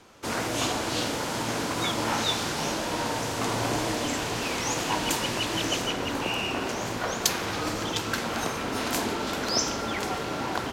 Thailand Bangkok, Grand Palace courtyard scaffolding construction, birds, voices, cooking sounds